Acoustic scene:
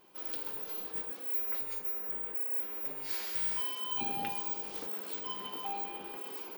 bus